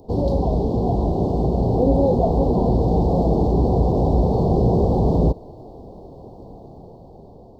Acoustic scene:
subway